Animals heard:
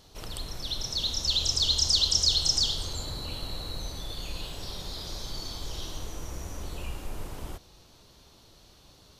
Ovenbird, Red-eyed Vireo, Winter Wren